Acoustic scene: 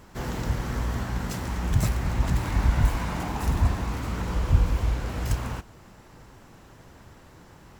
residential area